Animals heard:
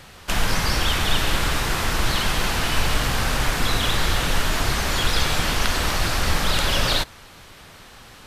Ovenbird, Red-eyed Vireo